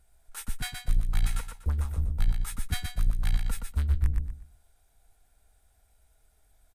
a maestro drum machine rhythm filtered through a digitech talker.
loop, drumloop, processed, filtered, vocoded